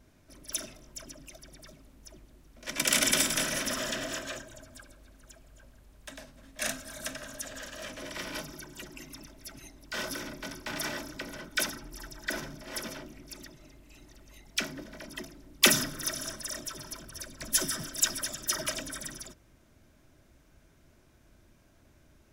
Slinky Foley
Playing with a slinky.
Slinky Sound Recording Setup
Recorded with a Zoom H2. Edited with Audacity.
Plaintext:
HTML:
richard-james, foley, zoom-h2, spring, toy, helical, metallic